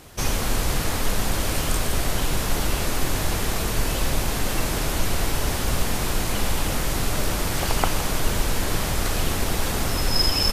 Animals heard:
Black-throated Green Warbler, Red-eyed Vireo